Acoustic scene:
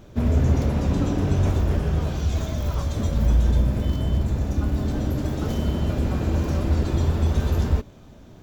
bus